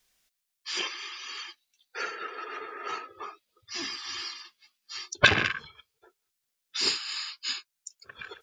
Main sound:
sigh